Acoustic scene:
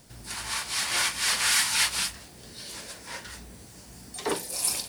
kitchen